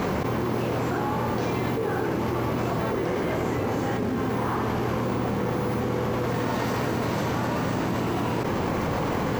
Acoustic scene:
cafe